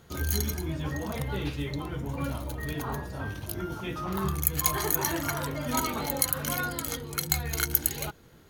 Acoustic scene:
crowded indoor